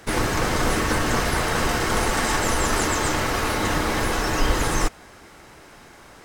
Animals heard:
Rufous-collared Sparrow, unidentified bird